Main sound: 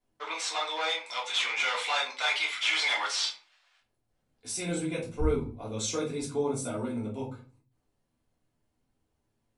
speech